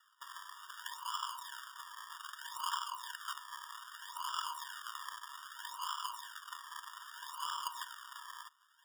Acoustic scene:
residential area